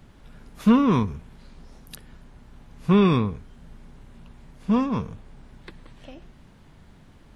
hmm oh
A man saying "hmm!" with the sense of "Oh, I see!"